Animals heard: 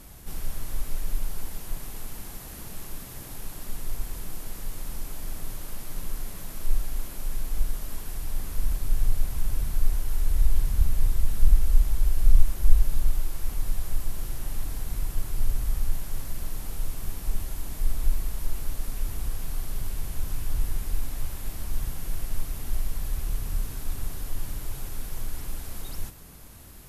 unidentified bird